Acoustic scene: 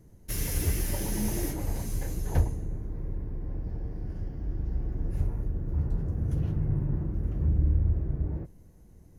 bus